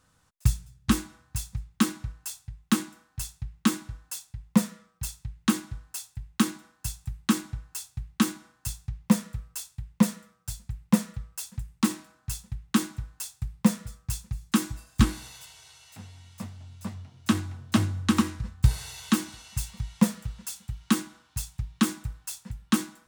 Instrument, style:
drum kit, pop